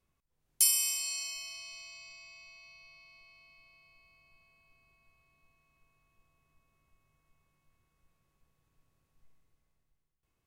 Triangle, 8'', Hard Hit, A
Raw audio of a single hit on a "8 inch (20cm) triangle" using a hard metal beater.
An example of how you might credit is by putting this in the description/credits:
The sound was recorded using a "H1 Zoom V2 recorder" on 17th September 2016.
Inch, Metal, Hard, Inches, Triangle, Beater, Hit, 8, Percussion